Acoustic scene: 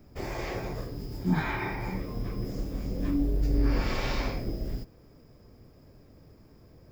elevator